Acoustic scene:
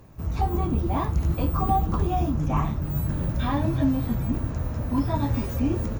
bus